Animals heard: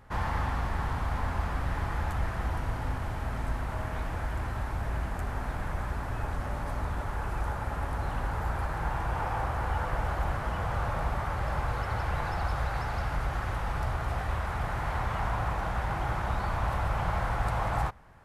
Common Yellowthroat